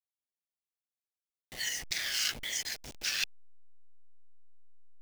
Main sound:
sneeze